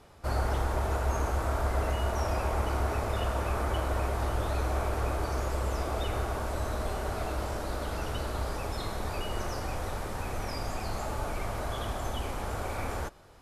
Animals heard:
Gray Catbird